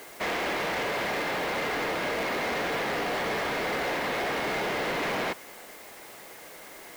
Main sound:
fan